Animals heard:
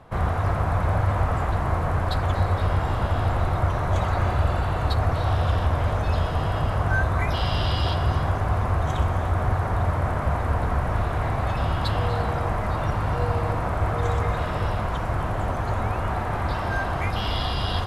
Common Grackle, Mourning Dove, Northern Cardinal, Red-winged Blackbird